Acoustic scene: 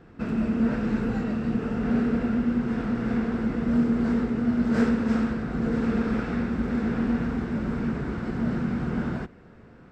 subway